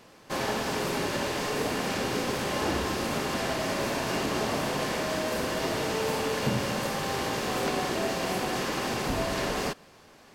print shop small loud Havana, Cuba 2008